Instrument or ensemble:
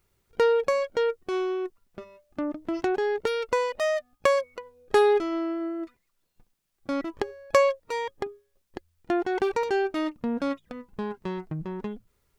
acoustic guitar